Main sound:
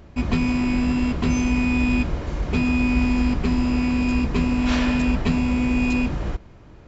slide rail